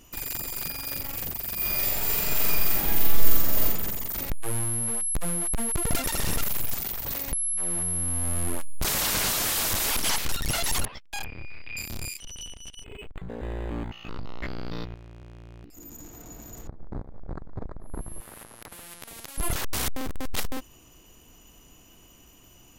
Hi-Tech Computer Glitch 1
If a computer is blowing up by itself or a robot has got a malfunction, then this sound can help you to create the right atmosphere.
It comes with different parts in the mix that can help editors and sound designers to obtain the right tone which they were looking for.
Enjoy
sci, fx, lo-fi, data-destruction, distortion, glitch, electric, sound-design, fi, digital, future, digital-distortion, Computer, Hi-Tech, futuristic, sfx, design, robot, sci-fi, freaky, sound